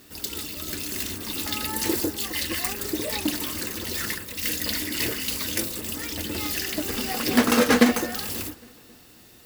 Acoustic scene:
kitchen